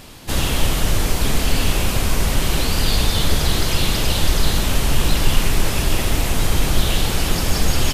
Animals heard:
Blackburnian Warbler, Eastern Wood pewee, Ovenbird, Red-eyed Vireo